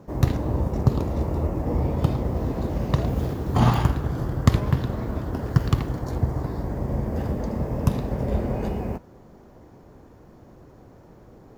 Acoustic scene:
park